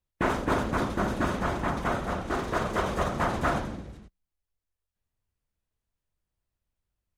door metal knock heavy bang from other side
recorded with Sony PCM-D50, Tascam DAP1 DAT with AT835 stereo mic, or Zoom H2
bang, door, from, heavy, knock, metal, other, side